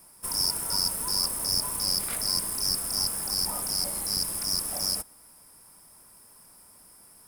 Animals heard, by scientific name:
Eumodicogryllus bordigalensis